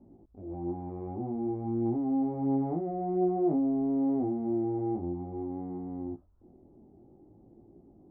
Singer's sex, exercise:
male, arpeggios